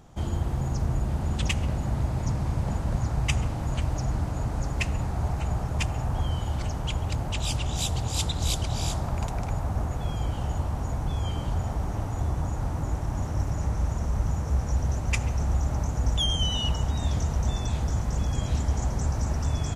birds traffic
Traffic in the background while recording birds during early morning walk through a nature trail with the Olympus DS-40/Sony Mic.
animal, bird, birdsong, field-recording, song, traffic